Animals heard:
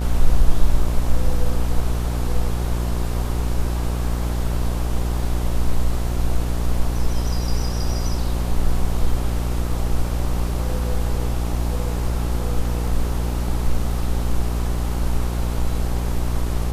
Mourning Dove, Yellow-rumped Warbler